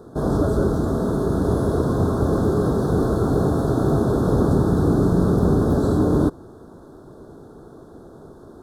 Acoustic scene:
subway